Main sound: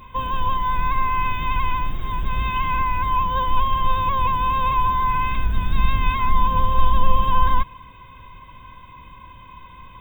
mosquito